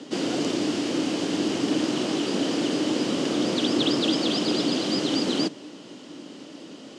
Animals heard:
Hawaii Amakihi